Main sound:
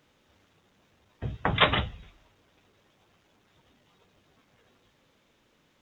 cough